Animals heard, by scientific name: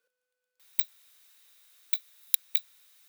Leptophyes laticauda